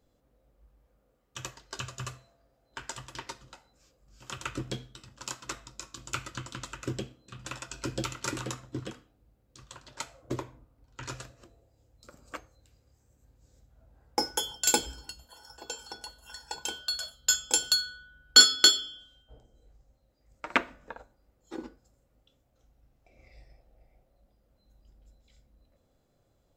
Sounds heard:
cutlery dishes, keyboard typing